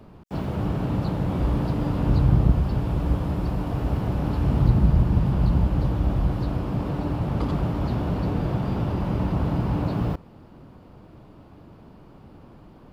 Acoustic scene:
park